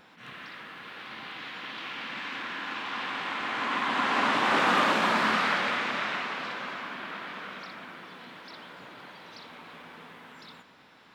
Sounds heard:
car passing by, car, motor vehicle (road), vehicle